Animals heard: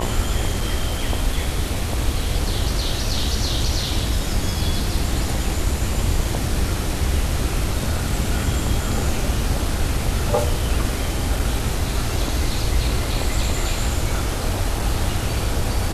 Black-capped Chickadee, Northern Cardinal, Ovenbird